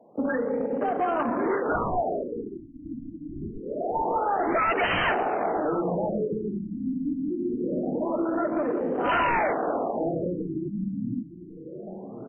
Field recording of the spectator's perspective of a German Regions' League football game in Leipzig's Red Bull Arena, on April 28th 2013. RB Leipzig is playing against FC Magdeburg. The recorder is situated amongst several spectators of all ages, several children are present and heard.
The clip starts of with spectators clapping and drumming rythmically, then you hear the referee whistle, and loud cheering suddenly starts. RB Leipzig has scored 2:0 against Magdeburg. James Brown's "I feel good is played on the P.A. in the distance, and the M.C. announces the player who shot the goal, along with the score, with the emphatic help of the audience.
Recording was conducted in the RB Leipzig fans' block using a Zoom H2, mics set to 90° dispersion.
rb-leipzig, field-recording, cheering, arena, chanting, football, stadium, audience, leipzig, sports, goal